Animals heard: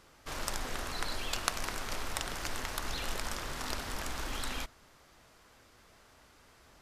Red-eyed Vireo